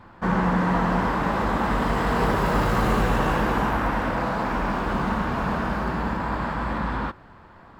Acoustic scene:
street